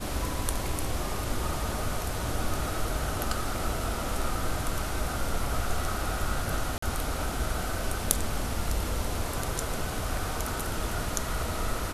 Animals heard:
Canada Goose